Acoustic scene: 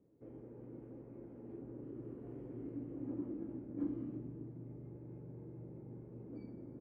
elevator